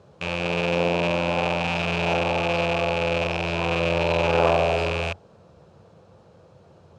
Propeller aircraft sound captured mid-afternoon on a
sunny day with birds in the background.